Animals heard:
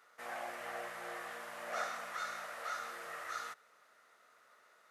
American Crow